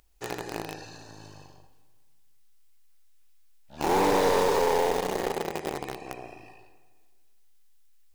My angry voice screams/shouts slowed down to 50% and added a bit of reverb.
Recorded with Zoom H2. Edited with Audacity.